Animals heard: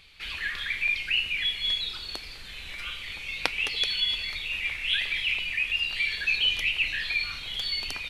Iiwi, Red-billed Leiothrix